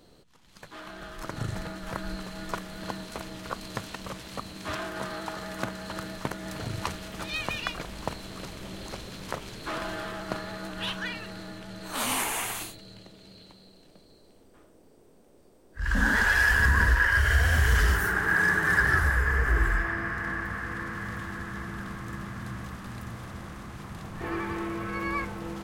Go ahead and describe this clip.
Evil Horse
A horse in London is actually an alien monster
monster, horse, big-ben